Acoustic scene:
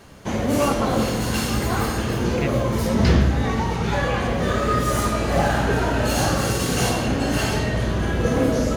crowded indoor